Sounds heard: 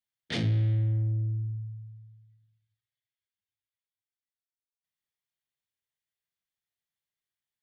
guitar, plucked string instrument, musical instrument, music